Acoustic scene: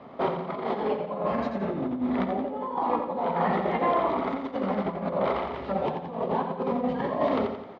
cafe